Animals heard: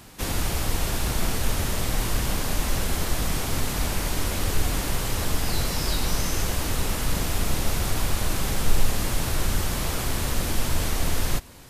Black-throated Blue Warbler